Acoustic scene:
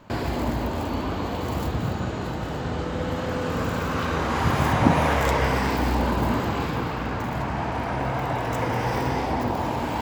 street